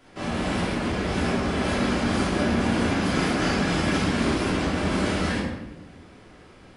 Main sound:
train